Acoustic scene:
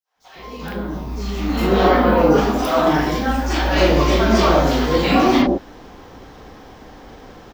crowded indoor